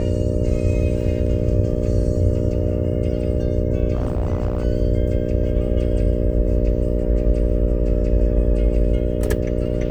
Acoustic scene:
car